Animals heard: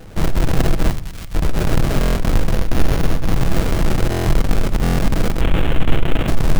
Yellow-rumped Warbler